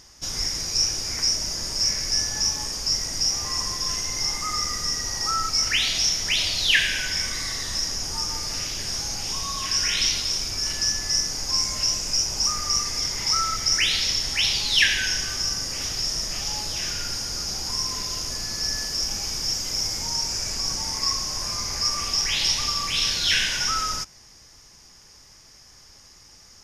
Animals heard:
Black-faced Antthrush, Buff-throated Woodcreeper, Dusky-capped Greenlet, Gray Antbird, Hauxwell's Thrush, Purple-throated Fruitcrow, Ringed Kingfisher, Screaming Piha